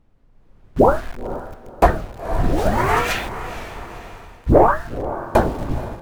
A stereo recording of a 4' x 4' piece of sheet metal being shook around.
Stereo Matched Oktava MC-012 Cardioid Capsule XY Array.